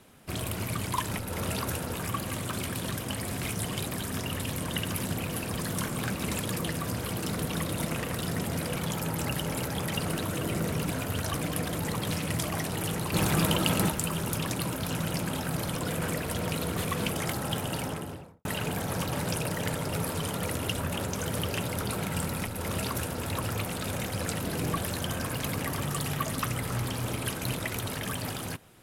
A small artificial lake at my uncle's backyard. Recorded with a Zoom H4n portable recorder.